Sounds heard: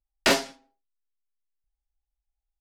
snare drum, drum, percussion, musical instrument, music